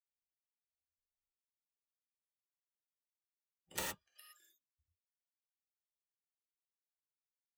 opening and closing door